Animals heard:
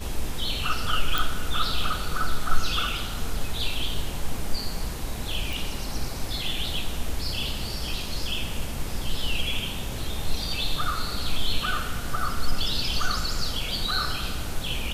American Crow, Black-throated Blue Warbler, Chimney Swift, Red-eyed Vireo